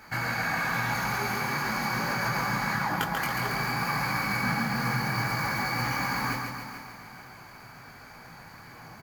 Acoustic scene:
cafe